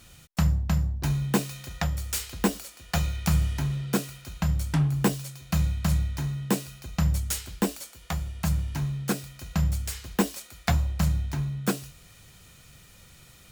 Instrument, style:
drum kit, latin